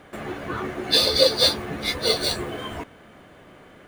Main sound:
sniff